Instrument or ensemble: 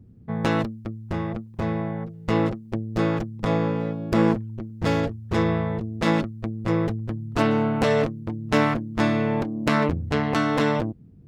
acoustic guitar